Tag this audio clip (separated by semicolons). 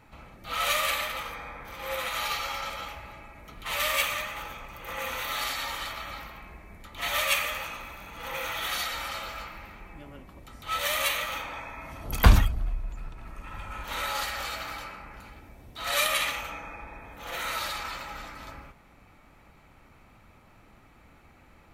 creak; creaking; creaky; door; door-creaking; hinge; rusty; squeak; squeaky